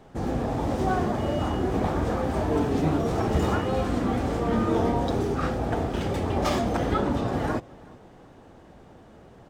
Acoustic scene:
crowded indoor